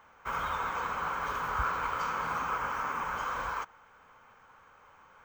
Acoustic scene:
park